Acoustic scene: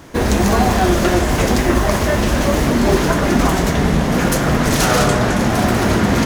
subway